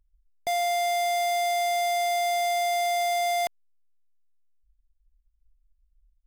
beep beep beep beeeeeeeeee
a simple heartbeat of a dying person. Made in LMMS with BitInvader.